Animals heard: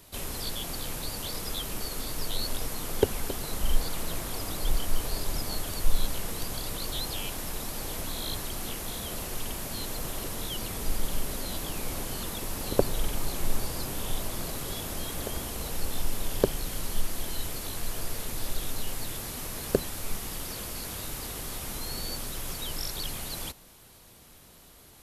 Eurasian Skylark, Warbling White-eye